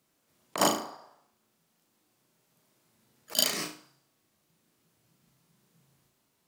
Cereal bowl, pick up, put down on countertop table
Picking up and putting down a cereal bowl on a wooden table
counter, countertop, down, cereal